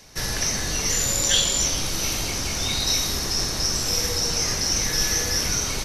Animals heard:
Blue-gray Saltator, Little Tinamou, Piratic Flycatcher, Undulated Tinamou, White-winged Becard